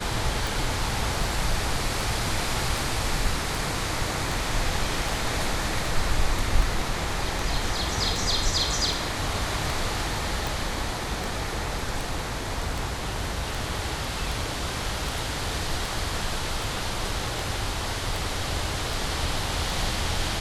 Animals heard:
Ovenbird